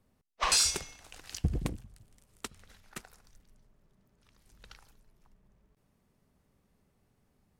Beheading SFX #2
Because one beheading sound effect is just never enough. This time, the murderer continues to attack after the head has fallen off. Why? I don't know..
slice, gore, gross, beheading, head, mix